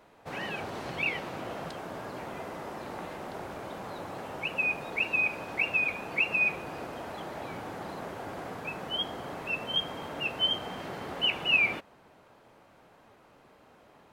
Song-Thrush
Song thrush singing on a windy morning.
birds, bird-song, dawn, field-recording, song-thrush